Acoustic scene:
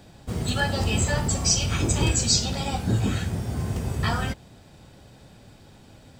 subway